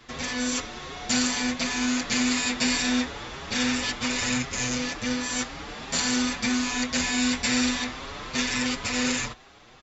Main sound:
slide rail